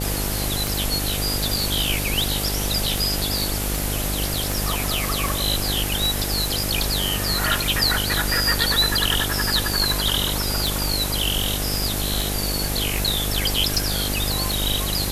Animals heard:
Erckel's Francolin, Eurasian Skylark, Wild Turkey